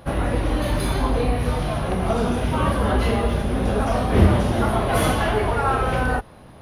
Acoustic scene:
cafe